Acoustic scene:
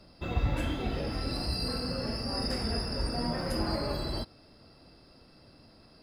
subway station